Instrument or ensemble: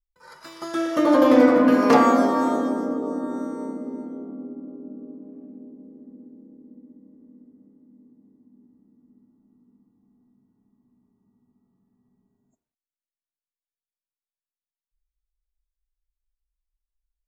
dan tranh